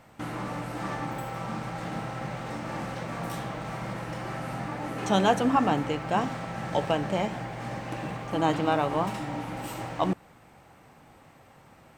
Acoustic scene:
cafe